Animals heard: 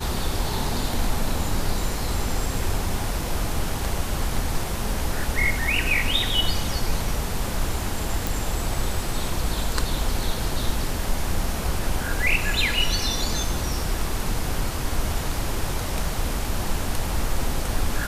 Black-throated Blue Warbler, Brown Creeper, Golden-crowned Kinglet, Ovenbird, Swainson's Thrush